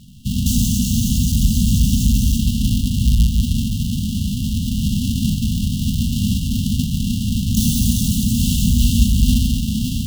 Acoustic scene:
subway